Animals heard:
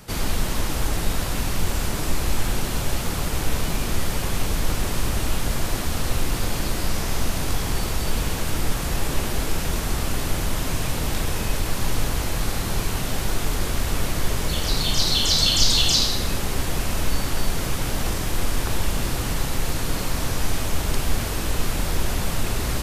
Black-throated Green Warbler, Ovenbird